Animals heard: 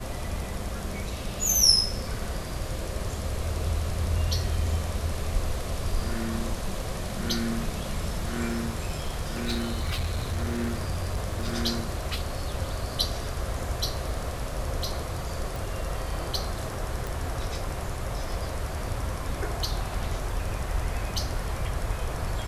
Red-winged Blackbird